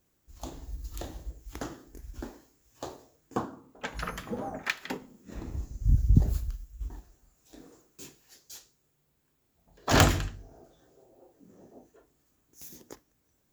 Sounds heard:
door open close, footsteps, wardrobe drawer open close